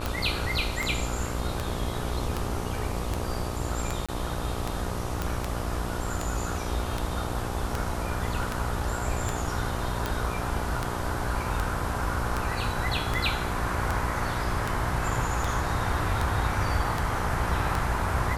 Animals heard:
American Crow, Black-capped Chickadee, Northern Cardinal